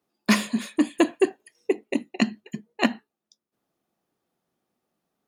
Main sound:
laughter